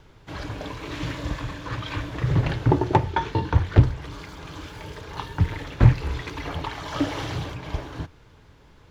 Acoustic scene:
kitchen